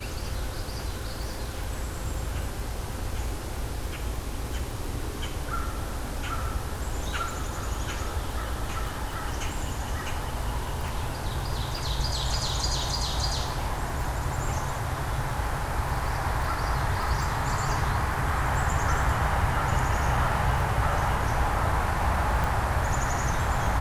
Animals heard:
American Crow, Black-capped Chickadee, Common Grackle, Common Yellowthroat, Ovenbird